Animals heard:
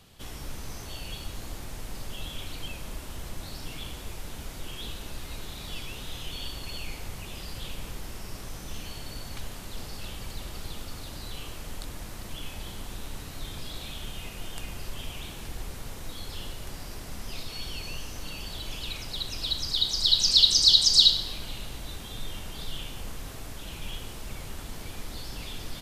Black-throated Green Warbler, Ovenbird, Red-eyed Vireo, Scarlet Tanager, Veery